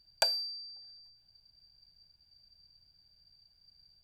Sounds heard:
marimba and xylophone, mallet percussion, percussion, musical instrument, music